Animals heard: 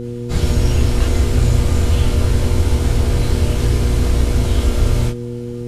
Black-and-white Warbler, Red-eyed Vireo